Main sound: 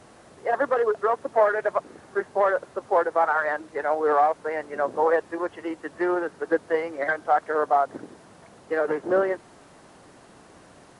speech